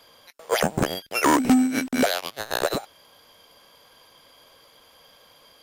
PERCUSSIVE SOUNDS. one of a series of samples of a circuit bent Speak N Spell.